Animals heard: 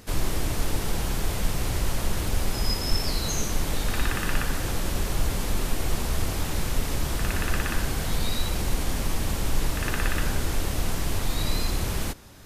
Black-throated Green Warbler, Downy Woodpecker, Hermit Thrush